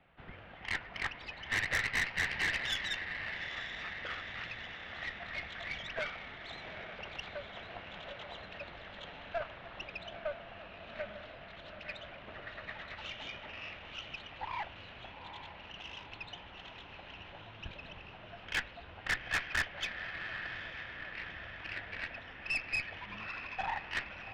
20180401.marsh-016.warbler
Marsh ambiance, dominated by callings from Great Reed Warbler. Clippy XLR EM172 Matched Stereo Pair (FEL Communications Ltd) into Sound Devices Mixpre-3. Recorded near Centro de Visitantes Jose Antonio Valverde (Doñana National Park, Spain)
ambiance, birds, donana, field-recording, Great-Reed-Warbler, marshes, nature, south-spain, spring